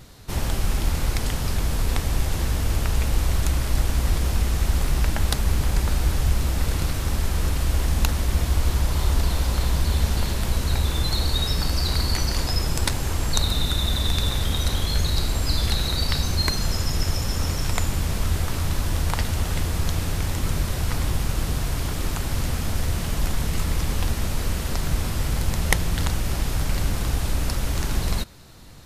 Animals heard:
Ovenbird, Winter Wren